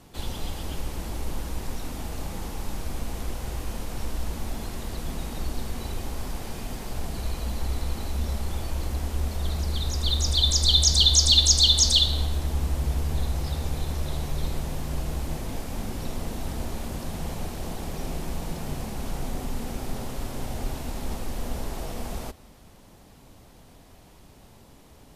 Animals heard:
American Robin, Ovenbird, Winter Wren